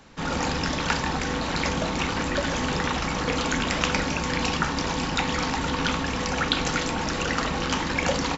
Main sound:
pump